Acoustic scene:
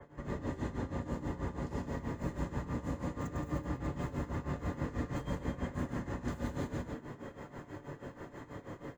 subway station